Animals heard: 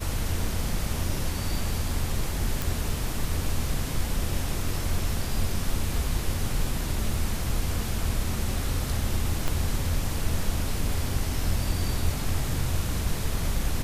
Black-throated Green Warbler